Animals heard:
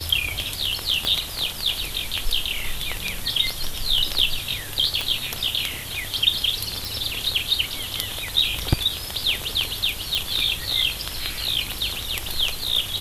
Eurasian Skylark